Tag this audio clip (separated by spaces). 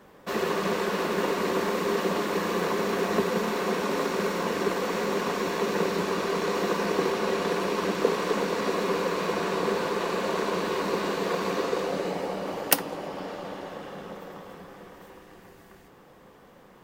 boil hot loud noise steam water